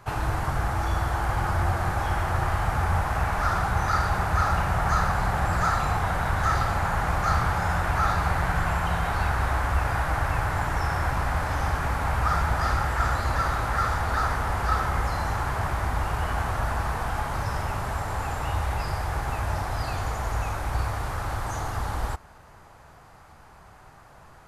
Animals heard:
American Crow, Gray Catbird